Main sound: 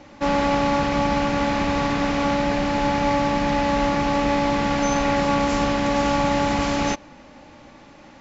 fan